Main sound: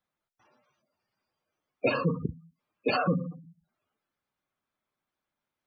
cough